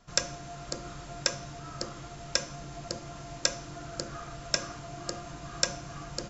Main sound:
valve